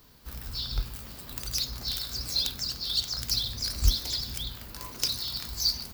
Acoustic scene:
park